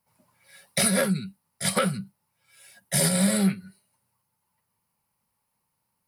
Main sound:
throat clearing